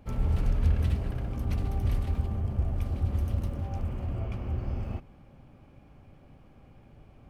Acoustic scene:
bus